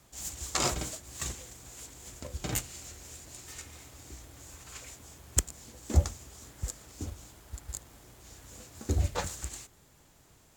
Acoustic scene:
kitchen